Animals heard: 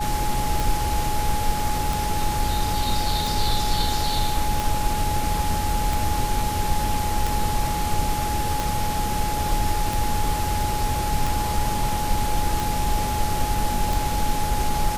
Ovenbird